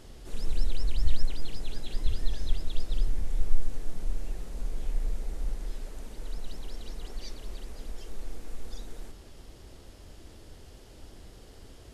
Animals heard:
Chinese Hwamei, Hawaii Amakihi